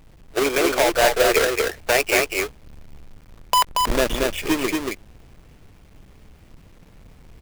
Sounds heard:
telephone, alarm